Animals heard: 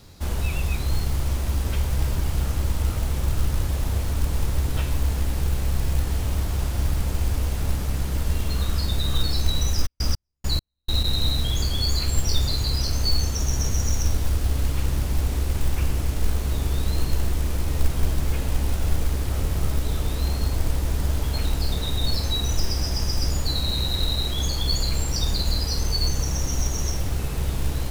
American Robin, Eastern Wood pewee, Winter Wren